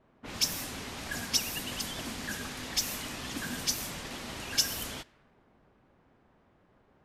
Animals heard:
Green-winged Pytilia